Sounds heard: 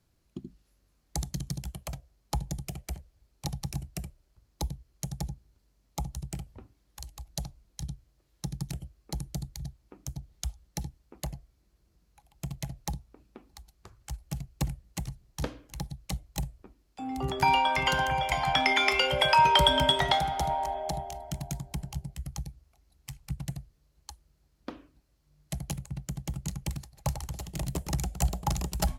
keyboard typing, phone ringing